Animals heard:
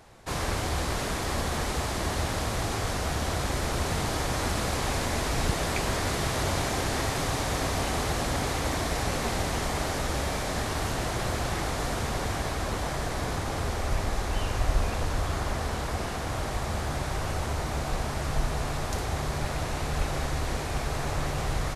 American Robin